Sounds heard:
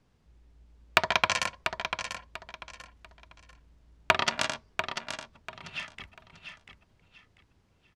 wood